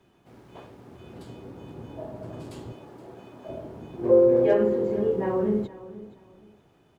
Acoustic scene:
cafe